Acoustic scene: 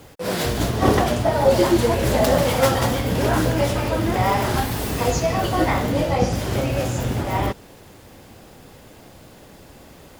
crowded indoor